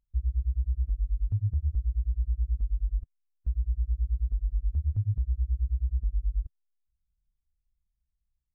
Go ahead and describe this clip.
basswobble1step
Bass wobble that oscillates every beat at 140bpm.